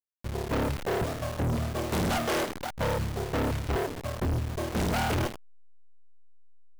A choppy, dark bass line, with lots of weird filter sequence and noises.